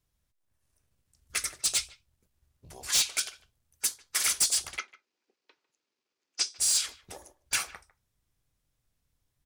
2 of 3 insectoid talking sounds I did on my phone after watching a half decent sci-fi anime with insectoids in it but didn't have a good enough talking sequence imho. •√π¶∆°¥
bug, clicking, creature, fx, gabber, insect, Insectoid, monster, mutant, sci-fi, space, weird